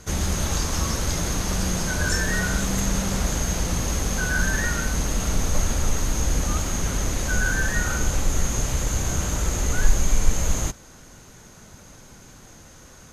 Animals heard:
Long-tailed Manakin, Rufous-capped Warbler, unidentified bird